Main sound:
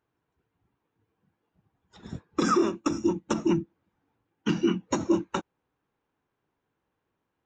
cough